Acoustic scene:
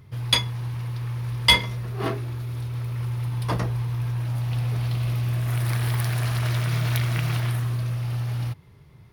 kitchen